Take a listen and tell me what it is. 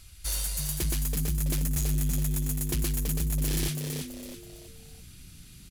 Loop created with 808 and 909 drum sounds in voyetra record producer. 125 beats per minute.